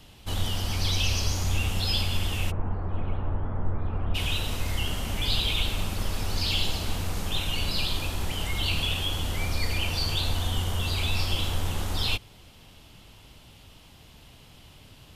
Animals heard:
Black-throated Blue Warbler, Chestnut-sided Warbler, Red-eyed Vireo, Rose-breasted Grosbeak